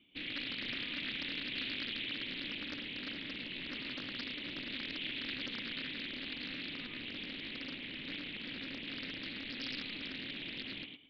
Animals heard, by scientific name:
Rhacocleis germanica